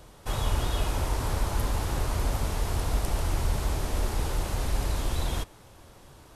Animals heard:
Veery